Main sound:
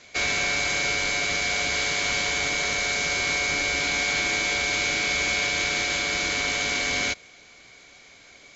pump